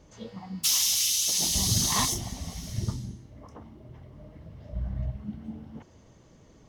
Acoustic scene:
bus